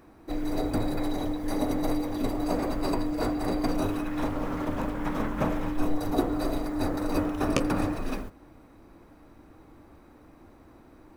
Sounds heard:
engine